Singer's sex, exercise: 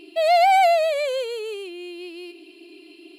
female, scales